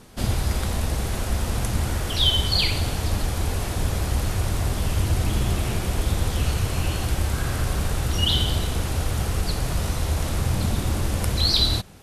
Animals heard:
Blue-headed Vireo